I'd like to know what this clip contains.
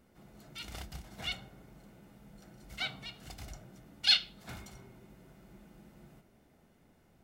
Bird cage
Two zebra finches flying around their cage and making noises. Captured with a dynamic microphone from a short distance outside the cage. Unfortunately there is some background airflow noise from my computer. Low-cutted at 50Hz.
bird, birds, zebra-finch